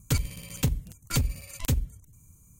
groove4 114 bpm drum loop
drum, loop